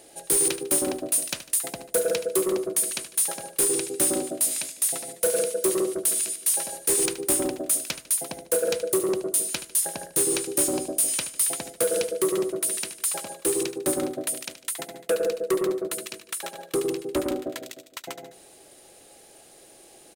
phased delay hat
beat, dance, digital, drum, electronic, loop, modular, synth, synthesizer, techno